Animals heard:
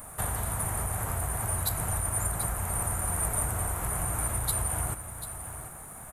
Black-capped Chickadee, Red-winged Blackbird, Tufted Titmouse